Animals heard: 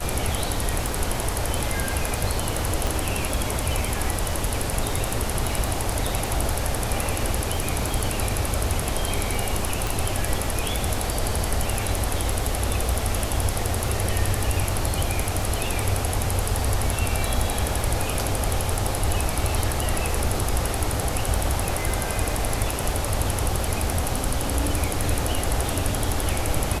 American Robin, Wood Thrush